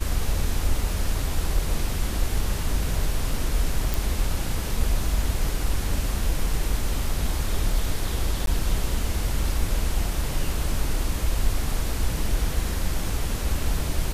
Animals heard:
Ovenbird